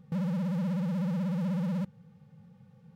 Bllrr-text-loop
Text being written on screen in a game. If you have played GameBoy Advance you know what I mean; a sound similar to this is used in most GameBoy Advance / Nintendo DS games.
I then changed the pitch slightly in Audacity and made the sound loop-able.
(This was originally created for a game project of my own.)
dialogue, game, game-boy, game-boy-advance, game-dialogue, loop, retro-game, text, text-box, text-on-screen